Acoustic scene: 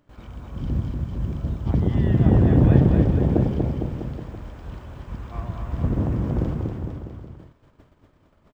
residential area